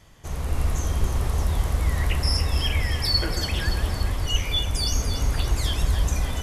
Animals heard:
Eastern Kingbird, Gray Catbird